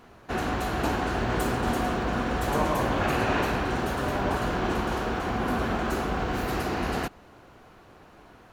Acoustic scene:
subway station